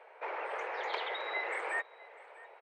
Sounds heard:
footsteps